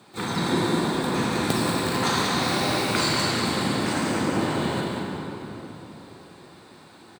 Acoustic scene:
park